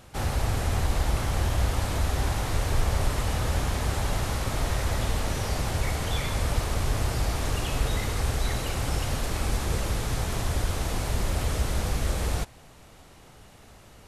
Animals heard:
Gray Catbird